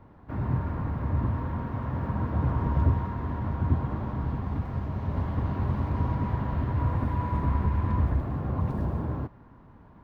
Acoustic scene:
car